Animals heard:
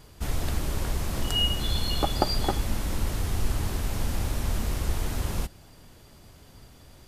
Hermit Thrush